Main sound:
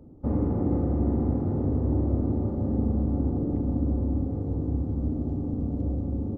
piano